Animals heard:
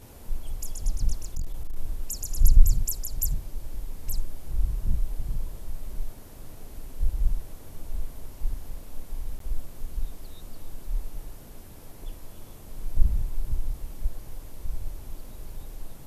Rock Wren, White-crowned Sparrow